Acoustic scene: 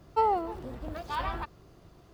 park